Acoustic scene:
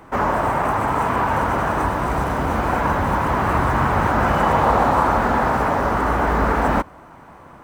street